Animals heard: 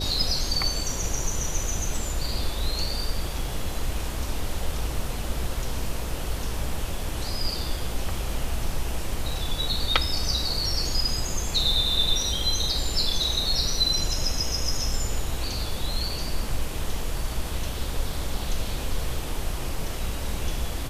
Eastern Wood pewee, Winter Wren